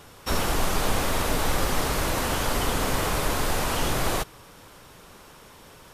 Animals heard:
Green-tailed Towhee, Western Tanager, Yellow-rumped Warbler